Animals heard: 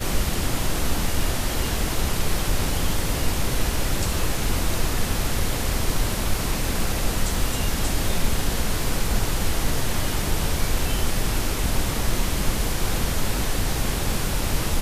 Hermit Thrush